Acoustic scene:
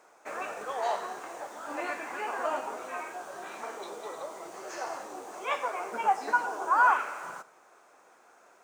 park